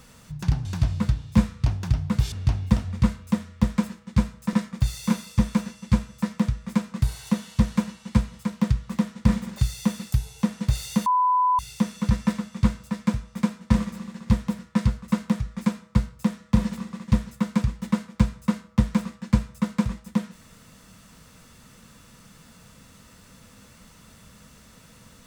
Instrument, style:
drum kit, jazz